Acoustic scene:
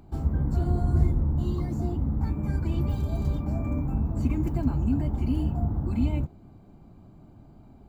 car